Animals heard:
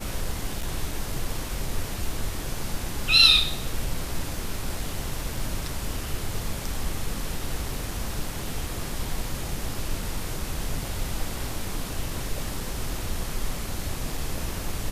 Unknown